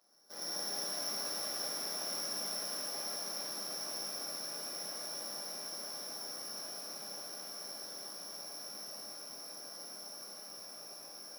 Big Reverb Kick 2
A kick Drum with a massive reverb tail
drum, kick, massive, reverb, tail